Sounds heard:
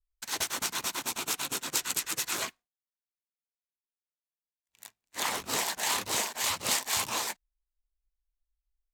tools